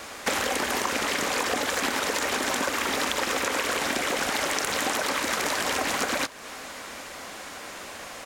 small creek
atmosphere, brook, creek, field-recording, gurgle, stream, water